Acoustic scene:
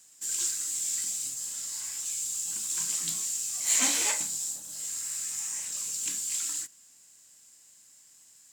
restroom